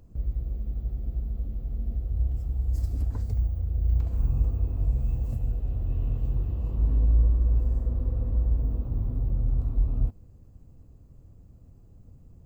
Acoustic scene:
car